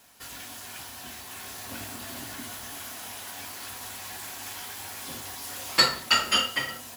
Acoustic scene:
kitchen